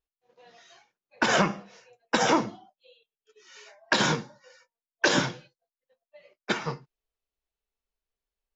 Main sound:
cough